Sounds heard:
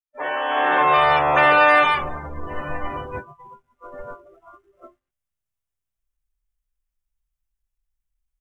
organ, keyboard (musical), musical instrument, music